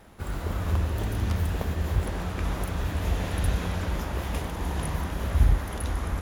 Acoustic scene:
residential area